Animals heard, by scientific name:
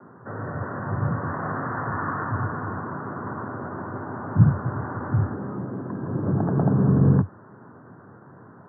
Gryllus campestris